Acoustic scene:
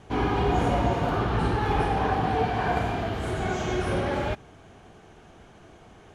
subway station